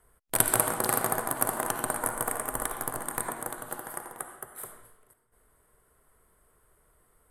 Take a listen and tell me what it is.
ping pong 2
Many ping pong balls quicking on a table with reverber recorded witn a TASCAM DR-40
balls, pong